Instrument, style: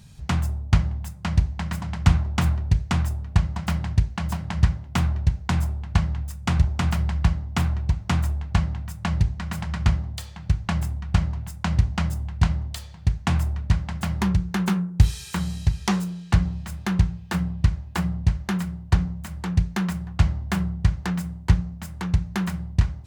drum kit, jazz